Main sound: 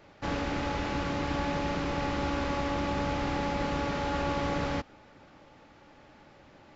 fan